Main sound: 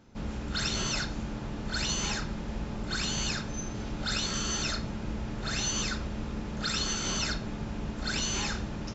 slide rail